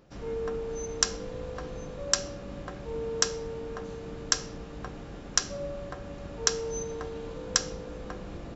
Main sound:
valve